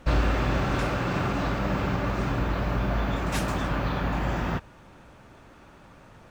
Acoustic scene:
street